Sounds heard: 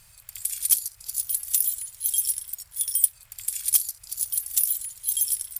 keys jangling, domestic sounds and home sounds